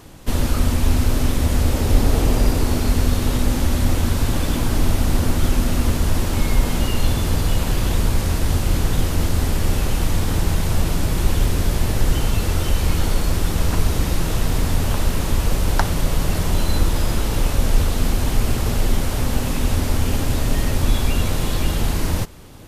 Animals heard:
Hermit Thrush, Red-eyed Vireo